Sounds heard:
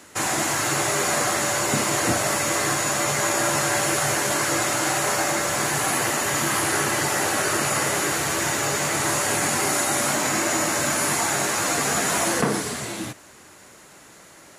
vacuum cleaner